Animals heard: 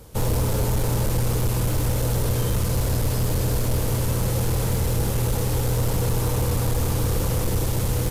Yellow-rumped Warbler